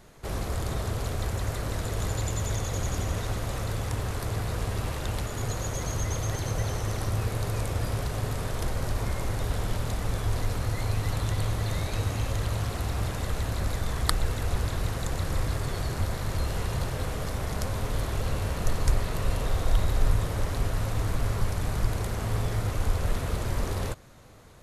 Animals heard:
Downy Woodpecker, Northern Cardinal